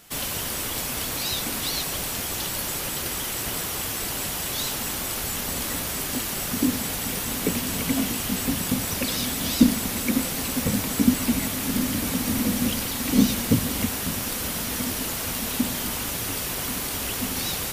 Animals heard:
Eastern Violet-backed Sunbird